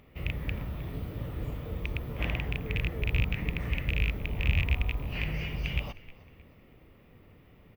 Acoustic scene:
residential area